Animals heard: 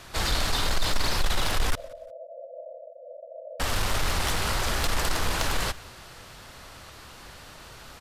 Ovenbird